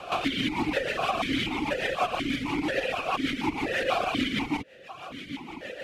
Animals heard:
Red-eyed Vireo